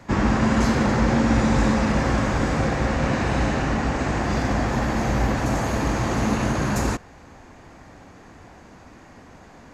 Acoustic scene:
residential area